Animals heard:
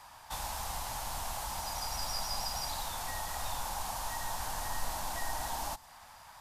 Blue Jay, Yellow-rumped Warbler